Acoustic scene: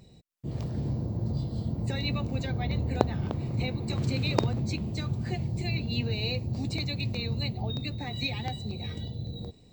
car